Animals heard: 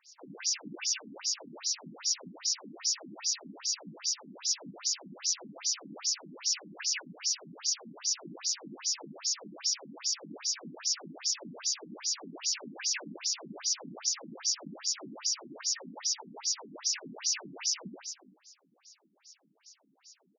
Buff-breasted Wren, Cinereous Tinamou